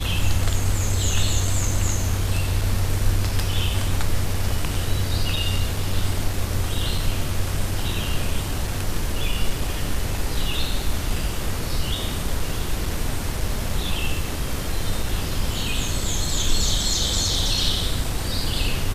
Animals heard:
Black-and-white Warbler, Hermit Thrush, Ovenbird, Red-eyed Vireo